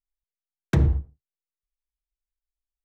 Kick effect,is perfect for drum machine,cinematic uses,video games.Effects recorded from the field.
Recording gear-Zoom h6 and Microphone - RØDE NTG5
REAPER DAW - audio processing
bash, bass, battle, beat, boom, cinematic, deep, drum, effect, epic, game, hand, hit, impact, karate, kick, low, punch, quarrel, shot, strike, stroke